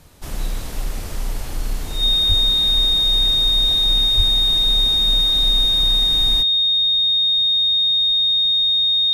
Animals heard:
American Robin, Black-throated Green Warbler